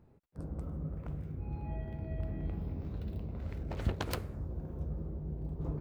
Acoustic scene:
elevator